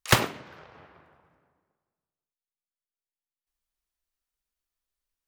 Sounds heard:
gunshot and gunfire, explosion